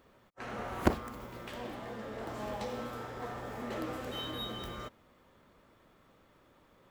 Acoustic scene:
subway station